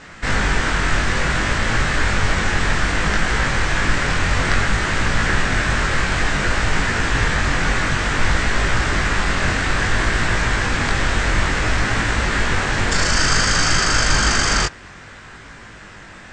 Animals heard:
Red Squirrel